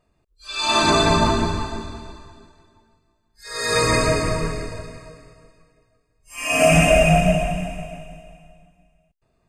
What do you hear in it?
Healing Spell
heal, skill, magic, healing, priest, healer, magical, game-sound, paladin, rpg, spell